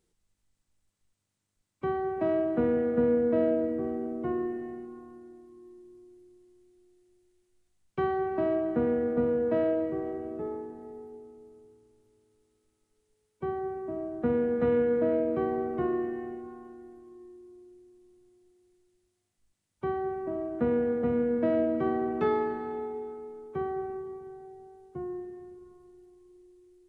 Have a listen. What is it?
mysterious piano
Piano music created for various purposes. Created with a syntheziser and recorded with MagiX studio.